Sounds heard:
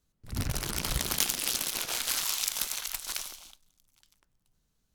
crackle